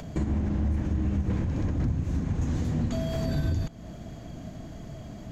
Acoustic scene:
bus